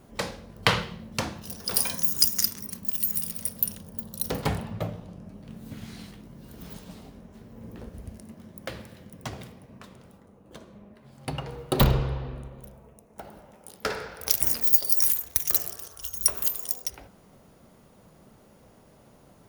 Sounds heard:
door open close, footsteps, keychain